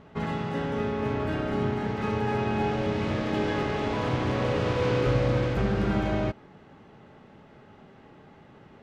Beach Piano
beach, Cinematic, Film, Keys, Love, Movie, Music, Ocean, Peaceful, Piano, Sea, shore, Sound, Travel, Waves